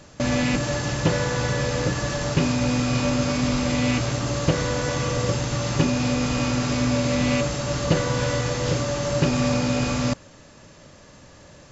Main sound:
slide rail